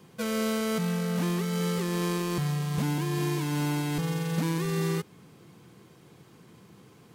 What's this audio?
Hardstyle loop - Background Sound - loop 1
Lead multi notes loop, 150 bpm !!
Programs used..:
Fl Studio 20.
Sylenth 1, for the lead sound.
Parametric eq 2, for eq.
FL reeverb2, for reeverb and a small delay/echo.
it this thing on ?
background, Hardstyle, loop